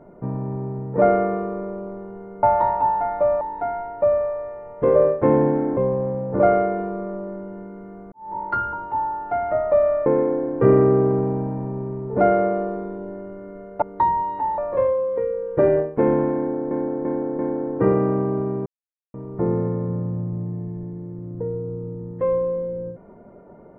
Street Gospel Hip Hip Piano - 75bpm - Bbmaj
bright, cool, gospel, happy, hip-hop, hiphop, jcole, keys, lo-fi, lofi, loop, lupe, miguel, piano, smooth